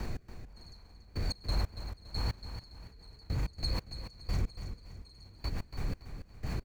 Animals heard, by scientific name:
Gryllus campestris